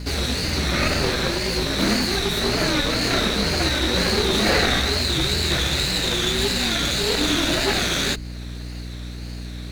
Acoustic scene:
cafe